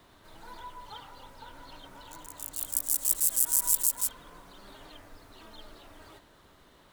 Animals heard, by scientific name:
Pseudochorthippus parallelus